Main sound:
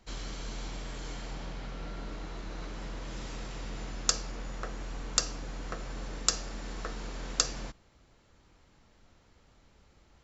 valve